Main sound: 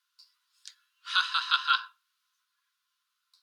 laughter